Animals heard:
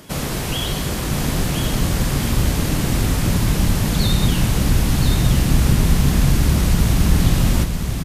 Blue-headed Vireo